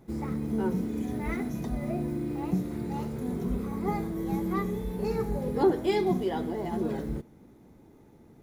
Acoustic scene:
crowded indoor